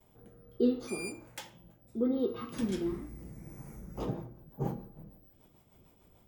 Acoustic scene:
elevator